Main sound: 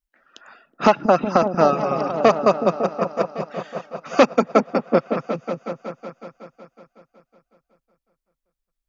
laughter